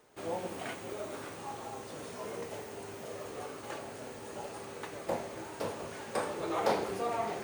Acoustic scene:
cafe